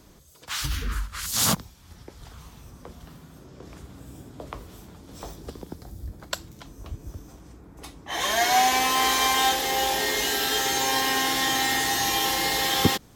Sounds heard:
footsteps, vacuum cleaner